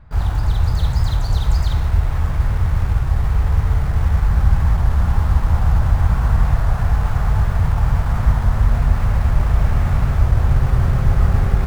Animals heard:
Northern Cardinal, Ovenbird